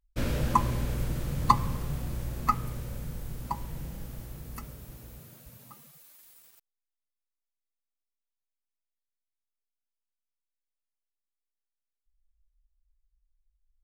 urinal flush roomy aimed at wall, closeup, and super-closeup
close, flush, roomy, urinal